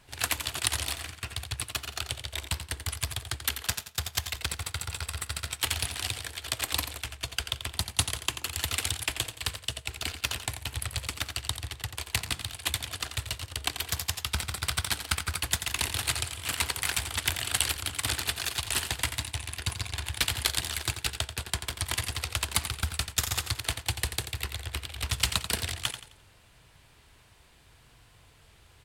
computer keyboard
Computer-Keyboard, keys, writing